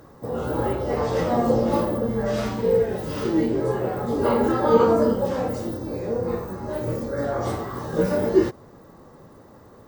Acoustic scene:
crowded indoor